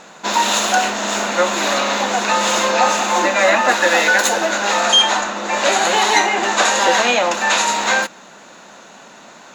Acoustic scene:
crowded indoor